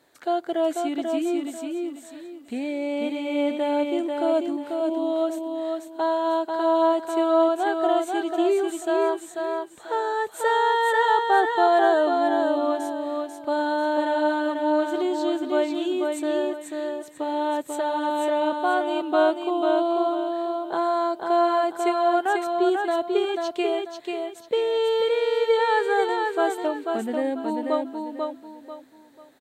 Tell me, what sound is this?
Mama`s songs
ukraine, song, mama